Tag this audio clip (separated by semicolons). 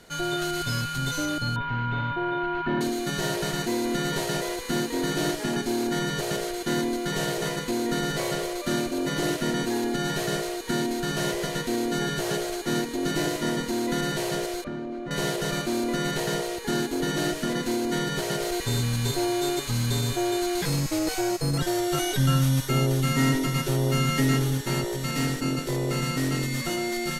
bent; circuit; keyboard; yamaha-psr-12